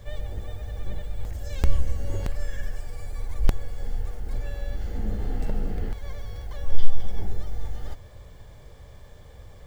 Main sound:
mosquito